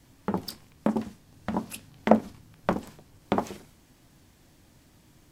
Walking on a wooden floor: squeaky sport shoes. Recorded with a ZOOM H2 in a basement of a house: a large wooden table placed on a carpet over concrete. Normalized with Audacity.